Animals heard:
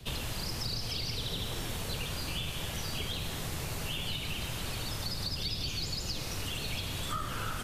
American Crow, Chestnut-sided Warbler, Mourning Warbler, Red-eyed Vireo